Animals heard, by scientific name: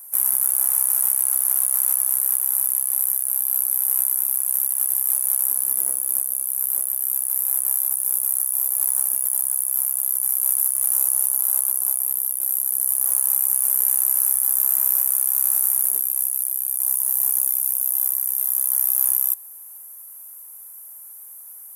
Gampsocleis glabra